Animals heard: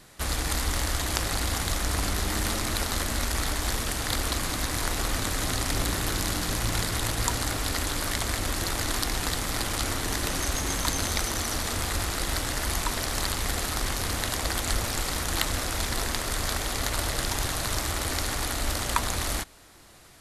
Downy Woodpecker